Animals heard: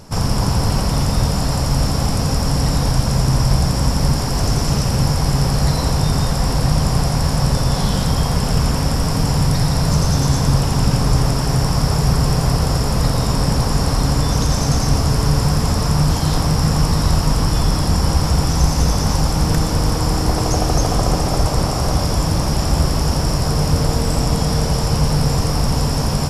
Black-capped Chickadee, Pileated Woodpecker